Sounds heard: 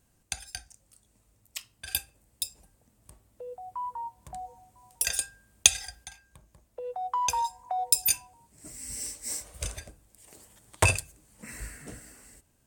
cutlery dishes, phone ringing